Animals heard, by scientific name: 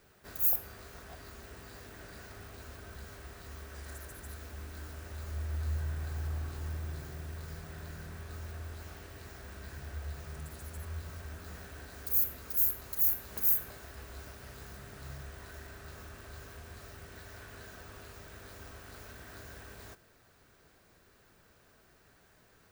Antaxius kraussii